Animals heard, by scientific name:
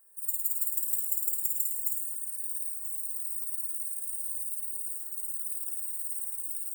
Decticus albifrons